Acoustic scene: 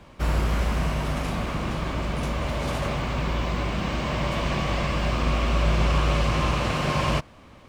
street